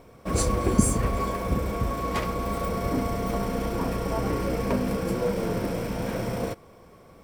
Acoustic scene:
subway